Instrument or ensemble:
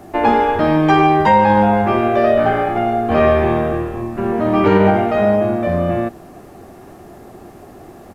solo piano